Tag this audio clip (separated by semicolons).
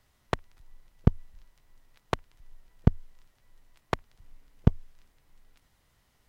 record; analog; glitch; loop; noise